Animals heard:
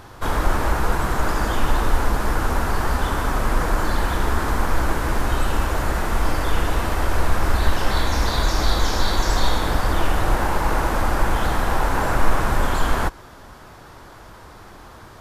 Black-capped Chickadee, Ovenbird, Red-eyed Vireo